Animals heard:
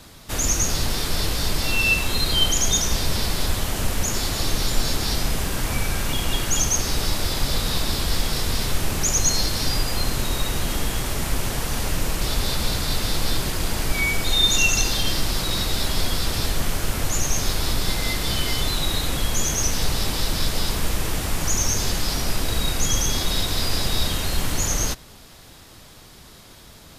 Black-capped Chickadee, Brown Creeper, Dark-eyed Junco, Hermit Thrush